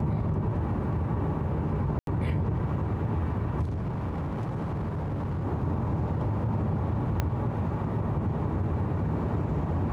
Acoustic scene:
car